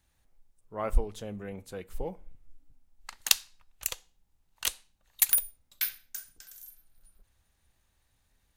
180081 Rifle Chambering 01
Chambering and ejection of an empty .308 rifle